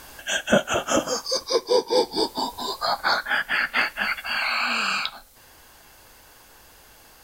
Evil laugh 07 - Gen 4
New laughs for this years Halloween!
Halloween, evil